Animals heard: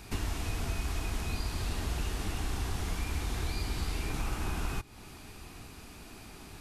Yellow-bellied Sapsucker